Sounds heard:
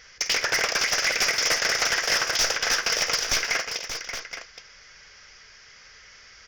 applause, human group actions